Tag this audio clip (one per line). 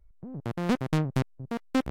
roland
acid
house
propellerhead
tb-303
loop
reason
303